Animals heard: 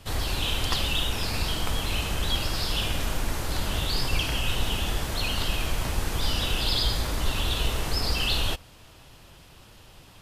Red-eyed Vireo